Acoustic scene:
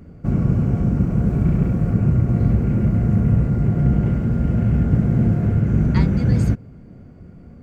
subway